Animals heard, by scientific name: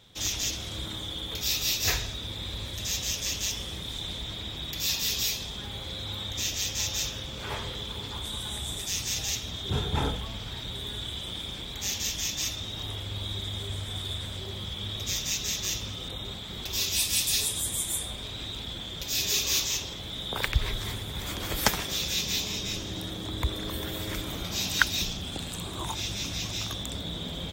Pterophylla camellifolia